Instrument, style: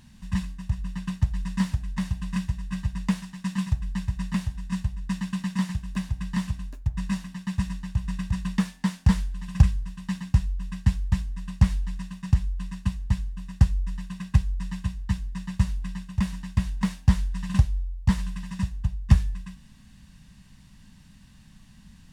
drum kit, jazz